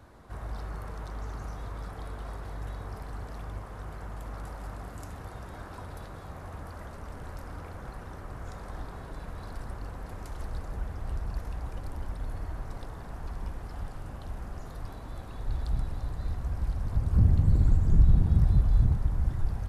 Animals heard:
Black-capped Chickadee